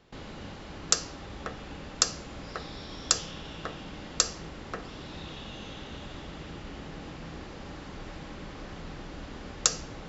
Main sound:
valve